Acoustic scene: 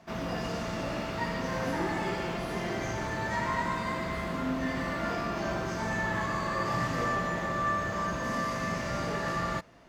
cafe